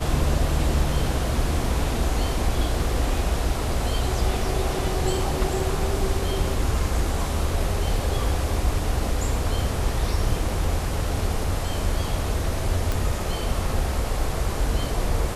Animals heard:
American Goldfinch, Black-capped Chickadee